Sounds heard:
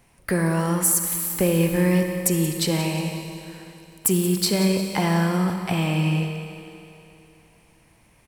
female speech and woman speaking, speech, human voice